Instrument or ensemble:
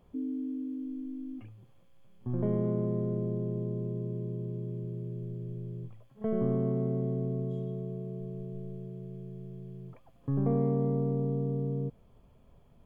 electric guitar